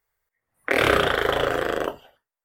tongue funny sound
mouth, human, flicker, tongue